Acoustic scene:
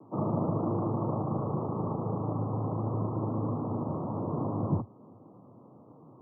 street